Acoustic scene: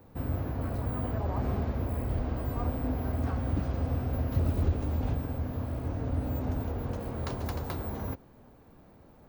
bus